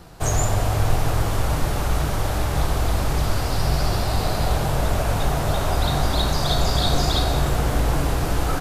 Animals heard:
Blackburnian Warbler, Ovenbird, Pine Warbler